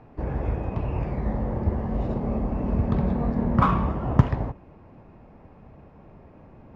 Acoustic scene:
park